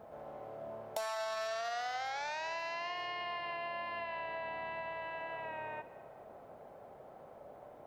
GeoShred Drone and Sitar
Playing with the GeoShred app from moForte using the “Sitar+Sympathetic Drones” patch.
drone, GeoShred, sitar